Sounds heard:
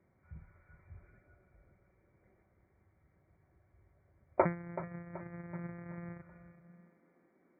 bell ringing, light switch